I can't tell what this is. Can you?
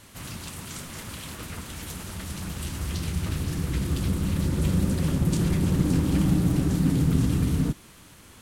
Thunderstorm Rain 1
Storm from my balcony.
storm, rain, thunderstorm, Thunder, lightning